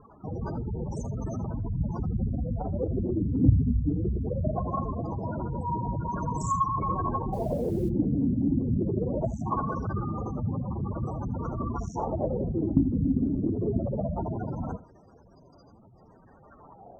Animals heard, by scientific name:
Chorthippus brunneus